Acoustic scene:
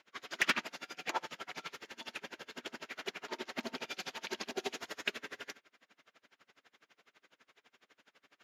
kitchen